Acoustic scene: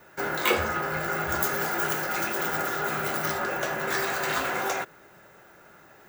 restroom